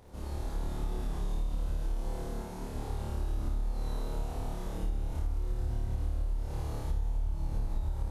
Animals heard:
Red-winged Blackbird